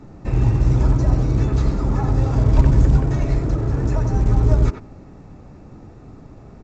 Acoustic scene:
car